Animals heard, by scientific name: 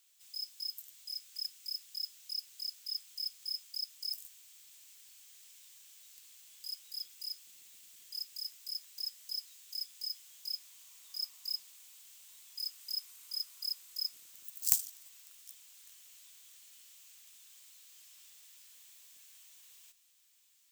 Gryllus campestris